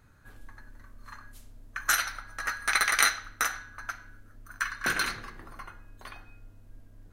Holding a cut of tea with shaky hands, it sounds a bit like a nervous person.
hands, shaky, holding, liquid, cup